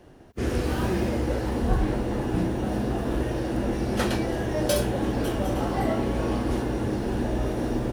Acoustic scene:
cafe